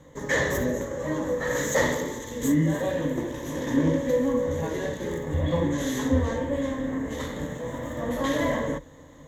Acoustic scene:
crowded indoor